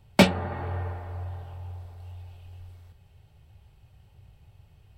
A single hit on a nearly empty 250 gallon propane tank.